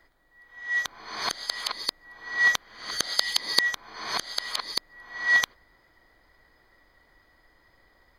LE LOUVIER Lorine 2015 2016 Spoon
This sound is based on a recording sound from a spoon hitting a cup and a table. First, I duplicate this sound and I desynchronised the two sounds. The second begins 2 sec later. I repeat the first track once. I duplicate again the first track, this third one begins at 8 sec. I invert the sense of all the tracks except the last sound. Then I changed the low-pitched to -15db and the high-pitched to 6db. I amplify to 1.3 db.
Typologie:
V’’.
Morphologie:
1) Masse : groupe nodal.
2) Timbre harmonique: acide.
3) Grain: lisse.
4) Allure: pas de vibrato.
5) Dynamique: l’attaque est abrupte.
6) Profil mélodique: Variation serpentine.
7) Profil de masse: site.
cup, music, rhythm, spoon